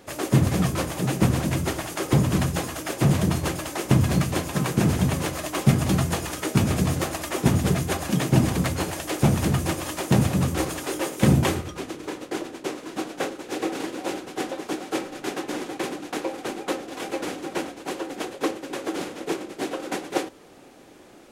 110611-000 bateria rehearsal mangueira style
Samba batucada rehearsal at the Berlin Carnival of Cultures June 2011(Karneval der Kulturen). The band is playing the rhythm style of the Samba school of Mangueira from Rio de Janeiro, Brazil. Zoom H4n
bateria, batucada, berlin, carnival, drum, escola-de-samba, karneval, percussion, rio, samba-rhythm